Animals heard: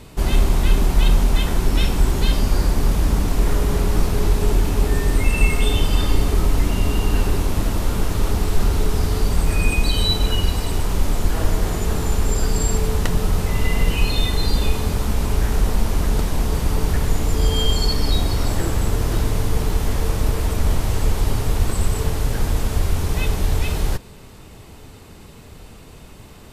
Golden-crowned Kinglet, Hermit Thrush, Red-breasted Nuthatch, Red-winged Blackbird